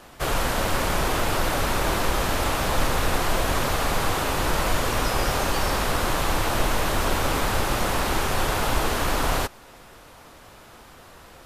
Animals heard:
Brown Creeper